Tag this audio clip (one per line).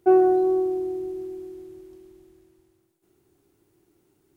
acoustic
asp-course
guitar
mediator
nylon-guitar
oneshot
single-notes
slide